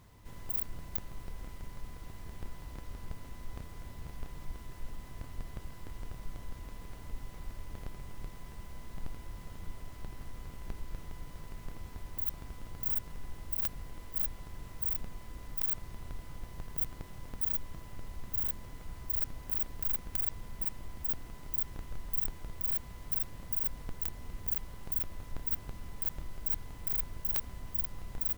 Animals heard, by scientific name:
Rhacocleis poneli